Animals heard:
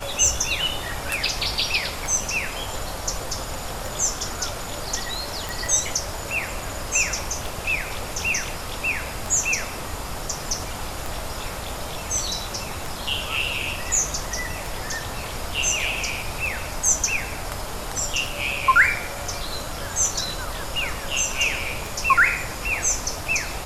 Black-backed Puffback, Collared Sunbird, Slate-colored Boubou